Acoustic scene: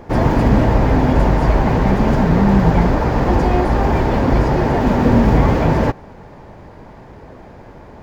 car